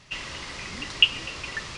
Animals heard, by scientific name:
Boana bischoffi, Leptodactylus latrans, Sphaenorhynchus surdus